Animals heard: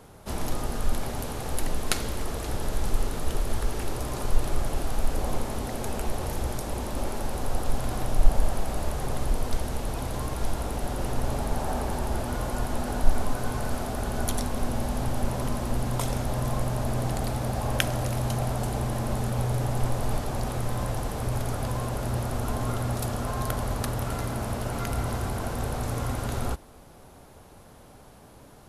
Canada Goose